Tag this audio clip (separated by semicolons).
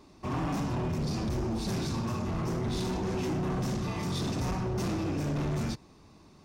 Galaxy-Nexus; rumble; concert; live-record; phone-record; Boris-Grebenshikov; wheeze; Grebenshikov; live